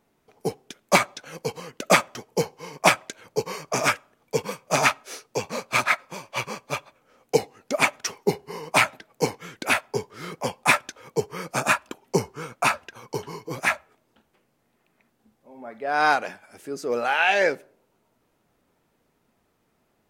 Tribal-esque percussion beat. Strange chanting/breathing beat - all done with my vocals, no processing.